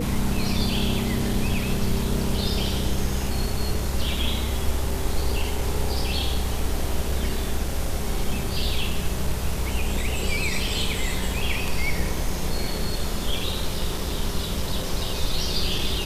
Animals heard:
Black-and-white Warbler, Black-throated Green Warbler, Ovenbird, Red-eyed Vireo, Rose-breasted Grosbeak, Veery